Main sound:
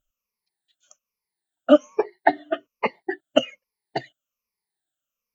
cough